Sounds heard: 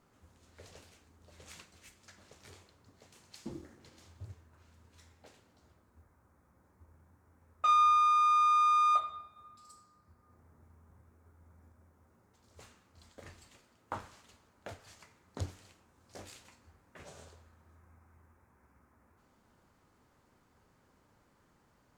bell ringing, footsteps